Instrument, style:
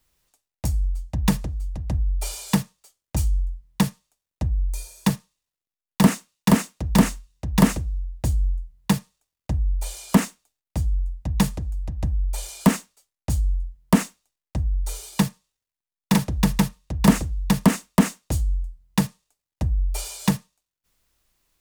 drum kit, funk